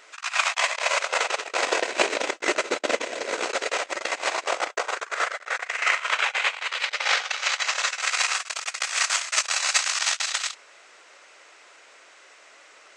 Synthetic friction
Noise synthesized into some kind of friction/stretching sound
noise, idm, granular, electronic, stretching, grains, glitch, flanger